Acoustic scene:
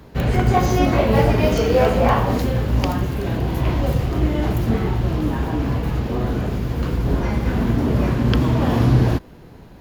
subway station